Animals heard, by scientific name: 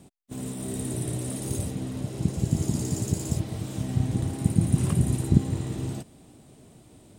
Chorthippus biguttulus